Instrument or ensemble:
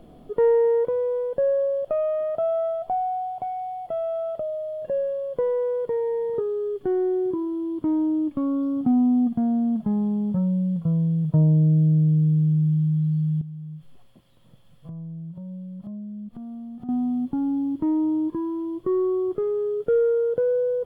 electric guitar